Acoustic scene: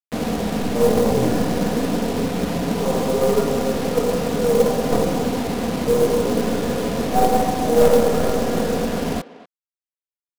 subway station